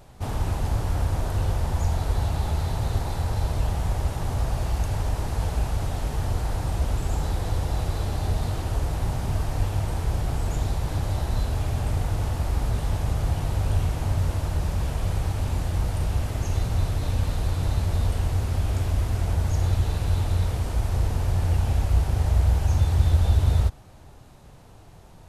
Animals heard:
Black-capped Chickadee